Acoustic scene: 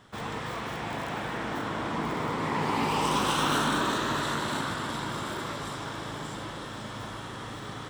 street